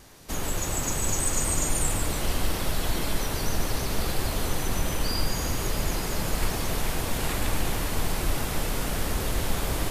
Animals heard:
Black-throated Green Warbler, Blackburnian Warbler, Magnolia Warbler, Nashville Warbler, Red-breasted Nuthatch